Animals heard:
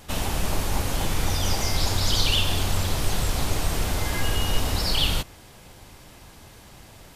Blackburnian Warbler, Chestnut-sided Warbler, Eastern Wood pewee, Red-eyed Vireo, Wood Thrush